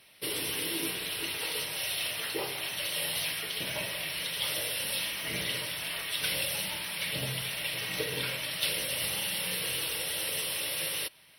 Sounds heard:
running water